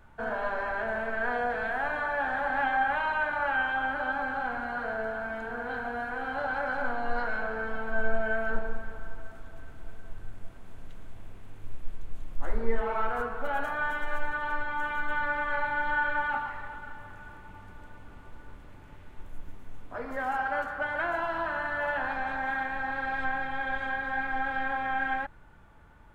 muezzin 5am windy
Another call to prayer. 5am on a windy day, different recording position than last time.
binaural, islam, muslim, arab, muezzin, call-to-prayer, mosque, field-recording